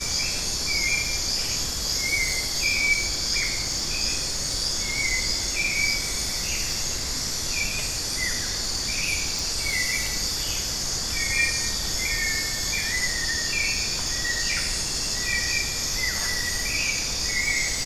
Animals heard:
Ash-throated Gnateater, Buff-throated Woodcreeper, Hauxwell's Thrush, Little Tinamou, unidentified bird